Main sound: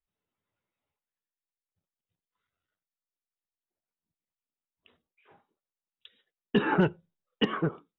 cough